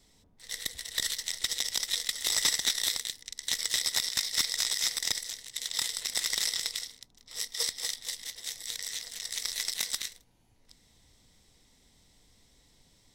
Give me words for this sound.
Coins jar; glass jar with coins; near